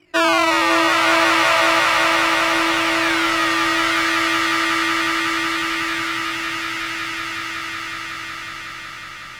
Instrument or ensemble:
grand piano